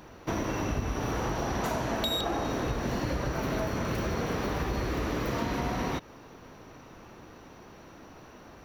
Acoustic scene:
subway station